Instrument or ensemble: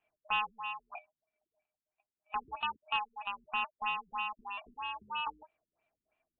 acoustic guitar